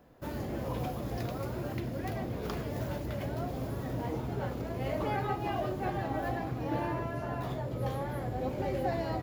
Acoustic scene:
crowded indoor